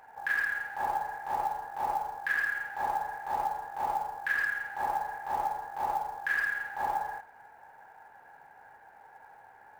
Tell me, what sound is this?
un son en echo, click truck